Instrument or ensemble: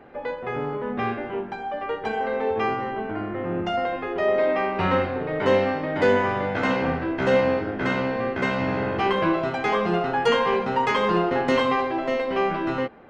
solo piano